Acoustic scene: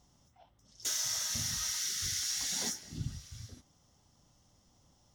bus